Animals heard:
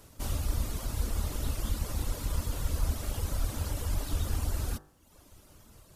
Red-eyed Vireo